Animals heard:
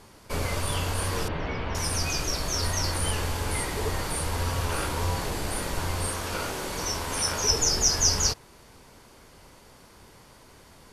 Slate-throated Redstart, Yellow-backed Oriole